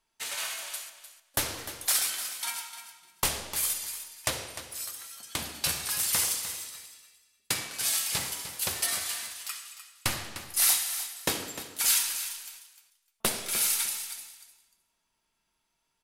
Break Mirror002
44.1/16bit, Breaks huge mirrors.
44-1, 16bit, window, glass, smash, breaking, mirror, break